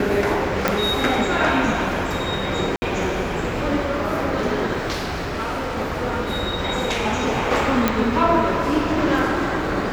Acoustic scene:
subway station